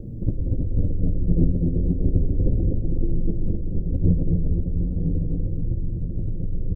Driving at a speed of 80 kmph in a Citroën Berlingo Multispace 1.4i with a recording Edirol R-09 on the seat next to me, the driver.
engine, field-recording, street-noise, traffic